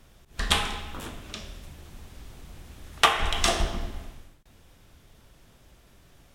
Door open and close recorded in 1 meter distance
MD Sony recorded with Sony MD Stereorecoder
Fieldrecorder, Feldaufnahme, Atmos, Ambi, atmosphere, Atmosphäre, Sony Microfons Mikrofone, Sony MD Recorder